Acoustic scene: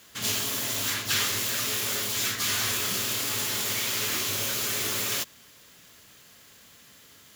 restroom